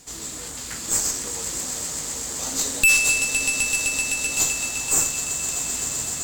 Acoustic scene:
kitchen